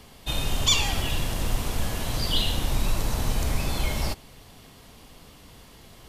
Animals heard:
Black-throated Blue Warbler, Eastern Wood pewee, Red-eyed Vireo, Veery, Yellow-bellied Sapsucker